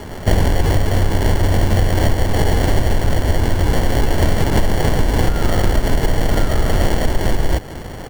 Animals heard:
American Crow, Black-throated Blue Warbler